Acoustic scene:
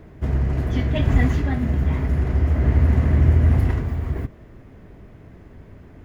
bus